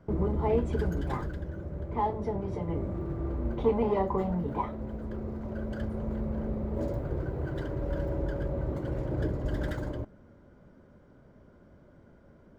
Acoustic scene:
bus